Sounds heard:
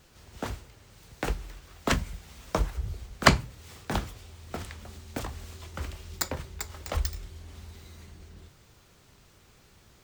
footsteps